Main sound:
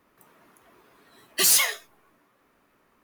sneeze